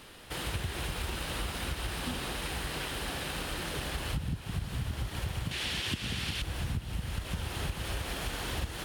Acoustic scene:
park